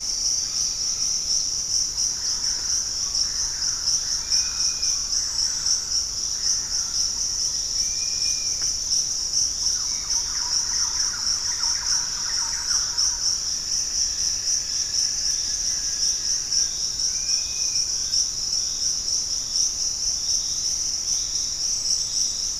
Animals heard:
Black-faced Antthrush, Buff-throated Woodcreeper, Dusky-capped Flycatcher, Fasciated Antshrike, Ringed Woodpecker, Thrush-like Wren, unidentified bird